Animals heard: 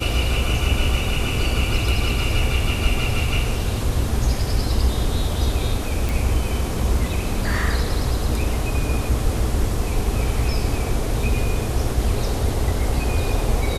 Black-capped Chickadee, Northern Flicker, Red-bellied Woodpecker, Tufted Titmouse, unidentified bird